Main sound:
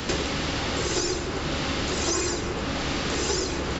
slide rail